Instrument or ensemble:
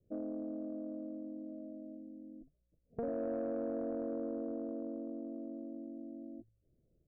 electric guitar